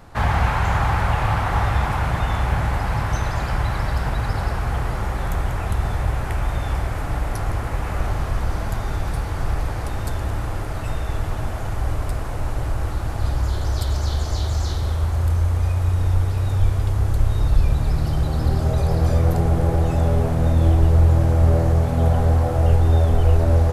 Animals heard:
Blue Jay, Common Yellowthroat, Ovenbird